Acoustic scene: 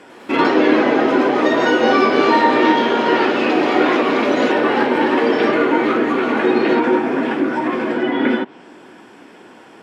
park